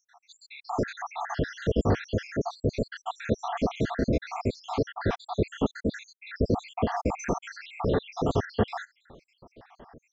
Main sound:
fan